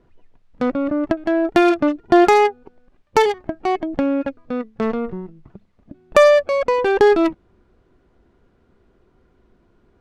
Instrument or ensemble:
acoustic guitar